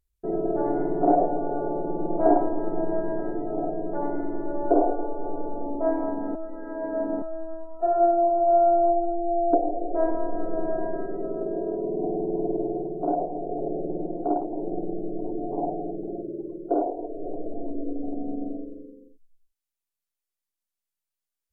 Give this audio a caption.
STM2 intro pianoknock
Faint piano middle tones of an over processed midi sequence.